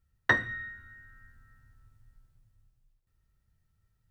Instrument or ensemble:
grand piano